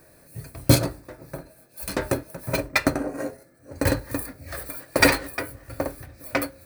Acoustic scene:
kitchen